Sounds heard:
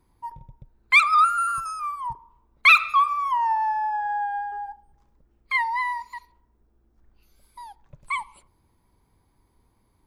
dog, domestic animals and pets, animal